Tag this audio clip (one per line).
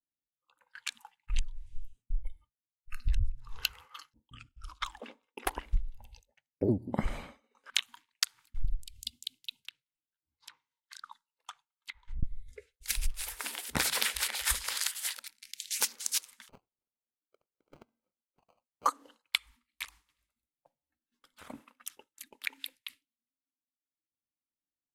unwrap
wrapper
gum
chew
chewing